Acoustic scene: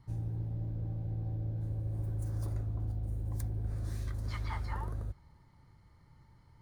car